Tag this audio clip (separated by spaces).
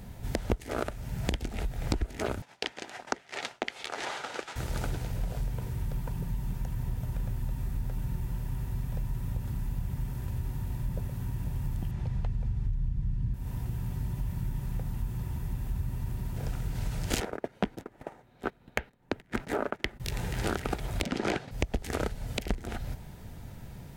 floor tile footsteps